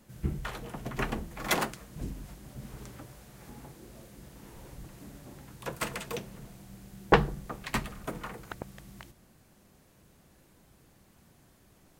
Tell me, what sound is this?
Recorded with a black Sony IC digital voice recorder.